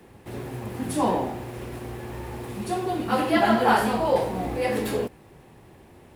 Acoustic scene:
crowded indoor